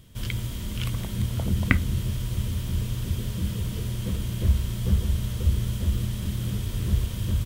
Sharp object flipping through the air